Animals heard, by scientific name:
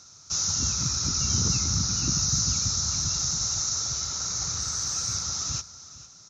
Magicicada cassini